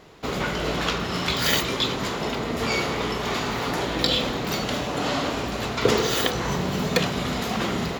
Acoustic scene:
restaurant